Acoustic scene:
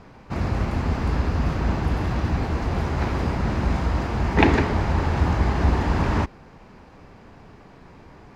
residential area